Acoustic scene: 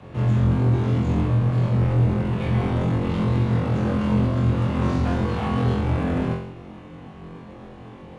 subway